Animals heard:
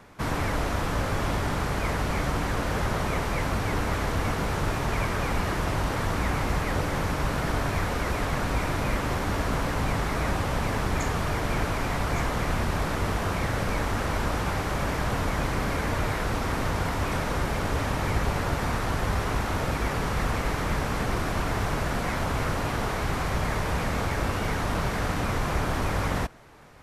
Green Jay